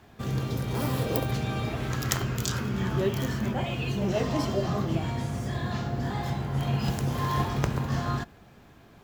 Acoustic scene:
cafe